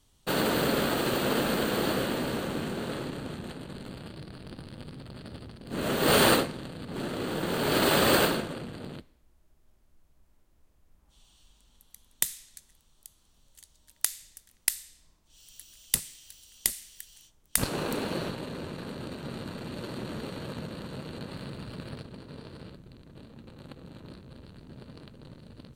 Playing with blowtorch.
blowtorch, flame, fire